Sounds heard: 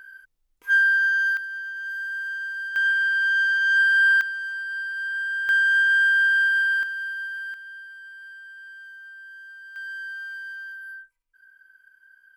wind instrument and woodwind instrument, musical instrument, music